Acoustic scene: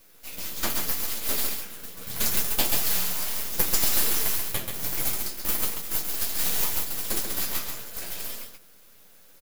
restroom